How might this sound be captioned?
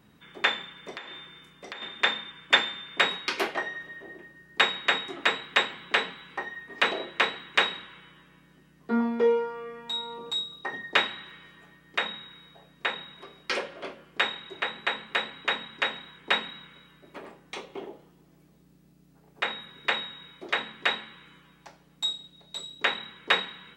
Piano tuning, highest notes, plink sound.